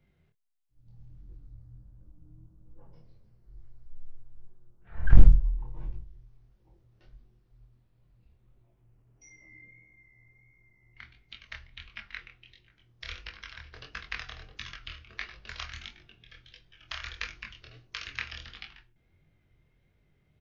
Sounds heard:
keyboard typing, phone ringing, window open close